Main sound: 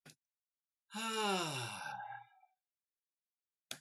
sigh